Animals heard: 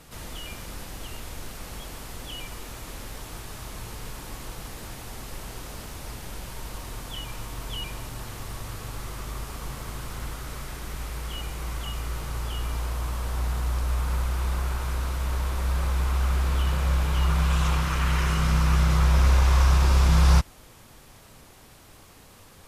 American Robin